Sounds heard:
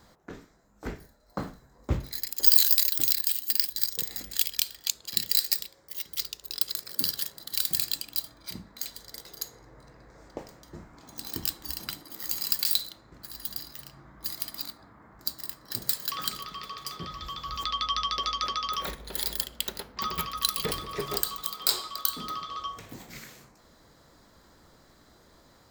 door open close, footsteps, keychain, phone ringing